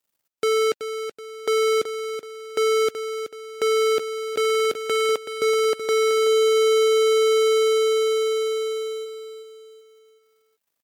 heart stop
atmo, thrill, dramatic, background, bogey, ambiance, drama, soundscape